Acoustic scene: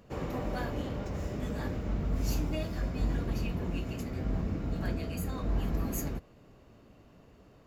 subway